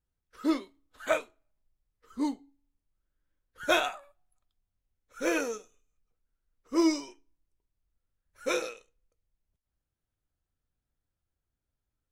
I shout/scream around or something.
Me recording verbally straining myself? I don't know how to express what this is actually..
You can download pre-cut files of each 'shouting' see comments